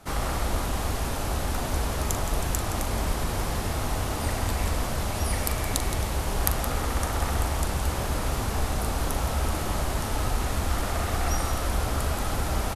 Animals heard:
Downy Woodpecker